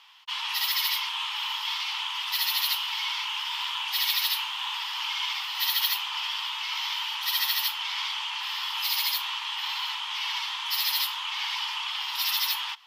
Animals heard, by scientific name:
Pterophylla camellifolia